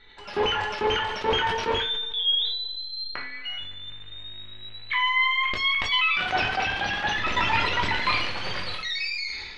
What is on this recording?
cartoon-like loop made with Native Instruments Reaktor and Adobe Audition
industrial, loop, glitch, sound-design, electronic, noisy, 2-bar, squeaky